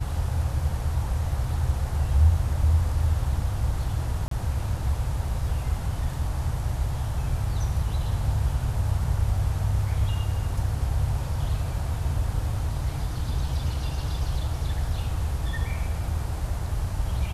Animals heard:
Gray Catbird, Ovenbird